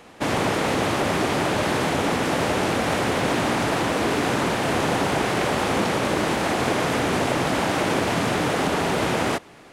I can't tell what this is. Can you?
A mid-sized waterfall in Western Sweden in summer with a lot of water.
Recorded with a Sony DV-camera and a Sony stereo microphone ECM-MS907
Waterfall, Field-recording, Nature, Water